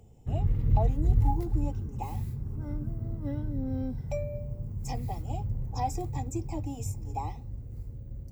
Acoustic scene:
car